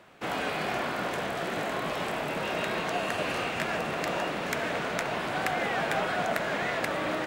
Urheilukilpailut, yleisurheilu, kannustava yleisö / Large, supportive crowd, sports competition, athletics, audience cheering and clapping rhytmically in the stadium, some horns
Yleisön rytmikästä kannustusta ja taputusta stadionilla, torvia. (EM 1994, Helsinki).
Paikka/Place: Suomi / Finland / Helsinki, Olympiastadion
Aika/Date: 07.08.1994
Athletics, Audience, Cheer, Clap, Crowd, Field-Recording, Finland, Finnish-Broadcasting-Company, Huuto, Ihmiset, Kannustus, Katsomo, Kilpailut, Kisat, Noise, People, Soundfx, Sports, Spur, Suomi, Taputus, Tehosteet, Urge, Urheilu, Urheilukisat, Yle, Yleisradio